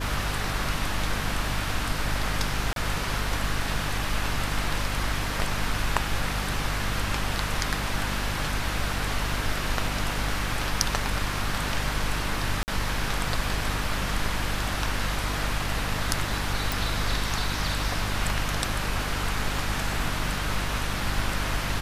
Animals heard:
Blackburnian Warbler, Ovenbird